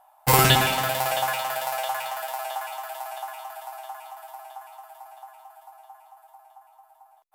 chesse whirl
simple fx shot
fx, shot, sweep